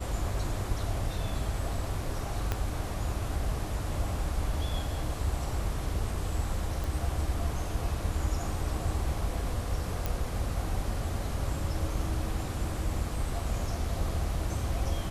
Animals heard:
Blue Jay